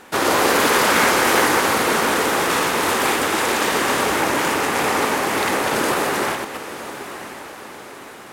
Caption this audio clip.
waves lake or ocean medium gentle splashing along low wall path to Ganpati shrine on water +distant ocean hiss2 movement like Scotland lake India
waves, lake, India, splashing, ocean, medium, water, or, gentle